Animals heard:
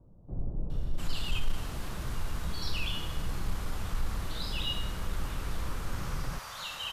Black-and-white Warbler, Hermit Thrush, Northern Parula, Red-eyed Vireo